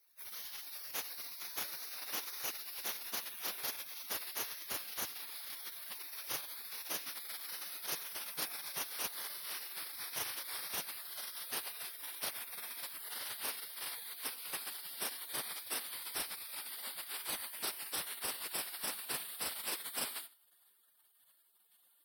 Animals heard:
Dusky-capped Greenlet, Hauxwell's Thrush, Purple-throated Fruitcrow, White-throated Toucan